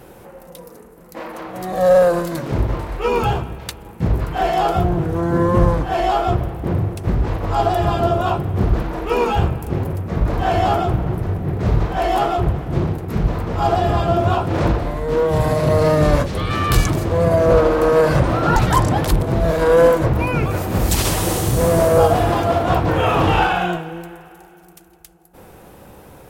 A tribe performs a bear hunting ritual.